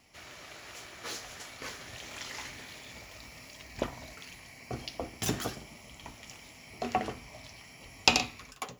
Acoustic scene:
kitchen